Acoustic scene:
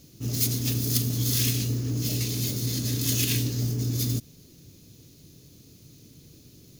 kitchen